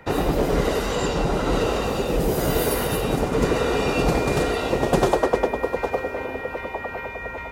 A short passenger train recorded as it was passing a train crossing.
locomotive, passenger-train, rail-road, railroad, rail-way, railway, train